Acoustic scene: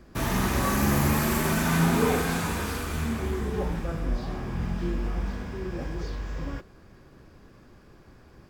residential area